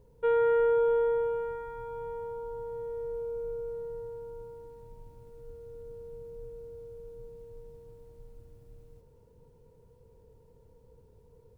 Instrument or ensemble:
grand piano